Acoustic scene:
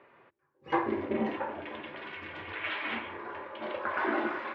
restroom